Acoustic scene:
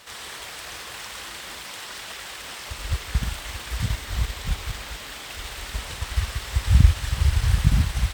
park